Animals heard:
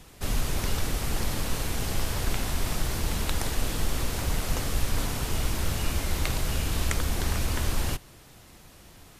American Robin